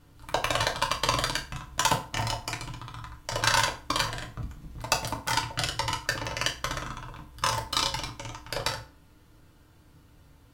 peineta y botella de plastico, cepillando botella.